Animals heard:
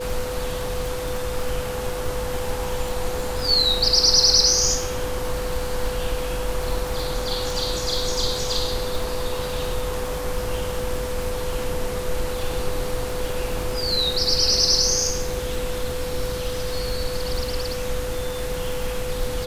Black-throated Blue Warbler, Black-throated Green Warbler, Blackburnian Warbler, Ovenbird, Red-eyed Vireo